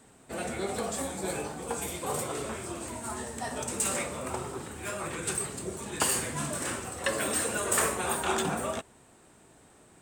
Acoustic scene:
restaurant